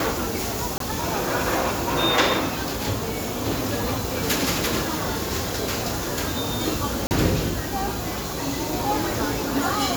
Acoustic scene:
restaurant